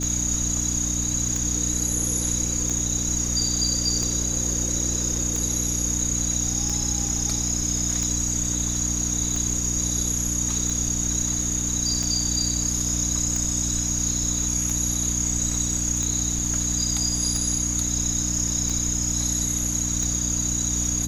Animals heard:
Common Potoo